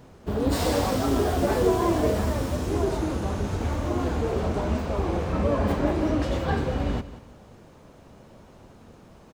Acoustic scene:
subway station